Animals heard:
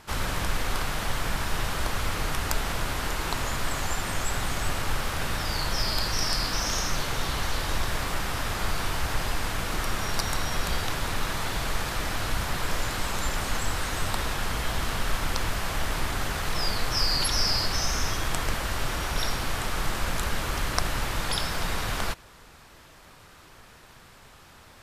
Black-capped Chickadee, Black-throated Blue Warbler, Black-throated Green Warbler, Blackburnian Warbler, Hairy Woodpecker